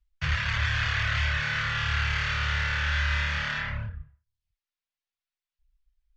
Here's another horn I made. It was stupid simple to make, however I liked the sound of it so I thought I'd upload it. I was inspired the capital ship horns in Elite:Dangerous that sound off whenever they drop in or out of hyperspace. This one is without reverberation.